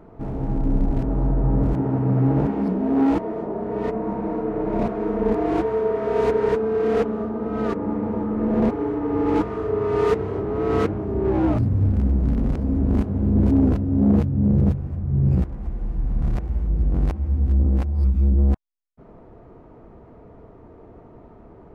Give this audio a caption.
Unseen company within a fog bank. Created with twin2 & collision
[BPM: 62.5]
[Key: inharmonic chromatics]
Atmosphere, Cinematic, Company, Creepy, Dark, Death, Delay, Detune, Detuned, eerie, Evil, Fear, Fog, Fog-Bank, Horror, Horrorscape, Inharmonic, Mist, Revenant, Reverse, Scary, Shade, Stereo, uncanny, Unforseen, Unseen, Unseen-Company, Visitant